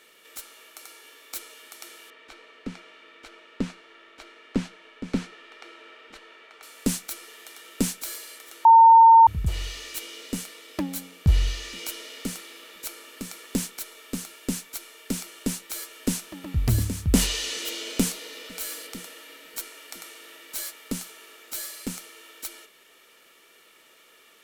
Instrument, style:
drum kit, jazz